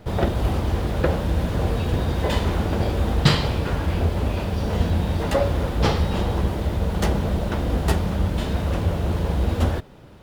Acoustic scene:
subway station